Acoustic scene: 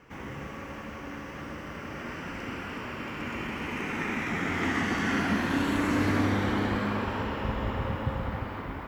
street